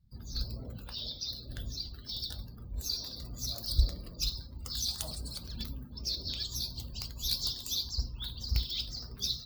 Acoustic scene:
park